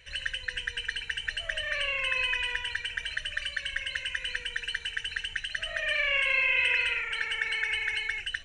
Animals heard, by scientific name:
Leptodactylus podicipinus, Physalaemus albonotatus